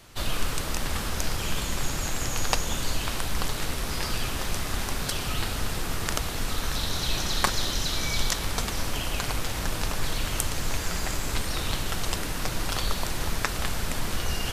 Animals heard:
Blackburnian Warbler, Hermit Thrush, Northern Parula, Ovenbird, Red-eyed Vireo